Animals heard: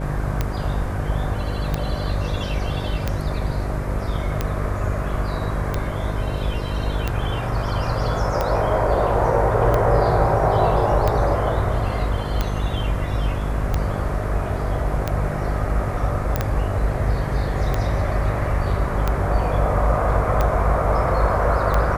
Common Yellowthroat, Gray Catbird, Veery, Yellow Warbler